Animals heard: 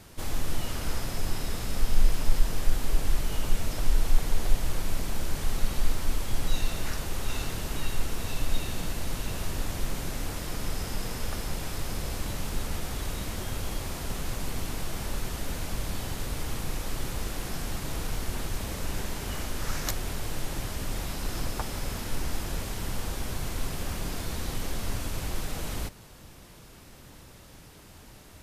Blue Jay, Pine Warbler